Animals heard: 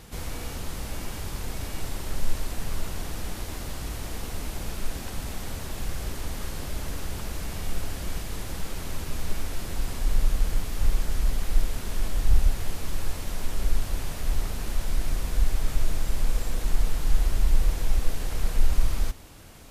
Red-breasted Nuthatch